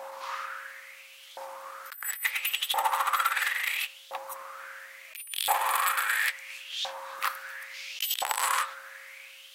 MySounds GWAEtoy CoinRecording
TCR, recording, field